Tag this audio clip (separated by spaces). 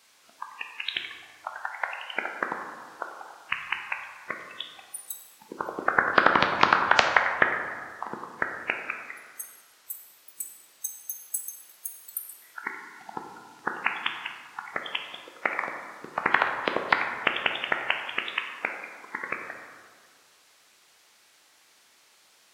Bats Parkland-Walk Wildlife